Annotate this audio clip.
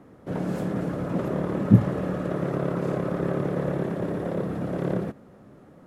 Ambiente - interior coche circulando
reccorded inside a car
MONO reccorded with Sennheiser 416
car, inside-a-car